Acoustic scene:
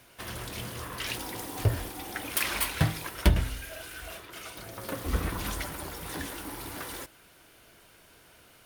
kitchen